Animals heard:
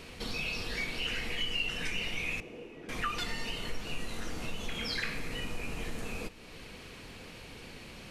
Hawaii Amakihi, Iiwi, Omao, Red-billed Leiothrix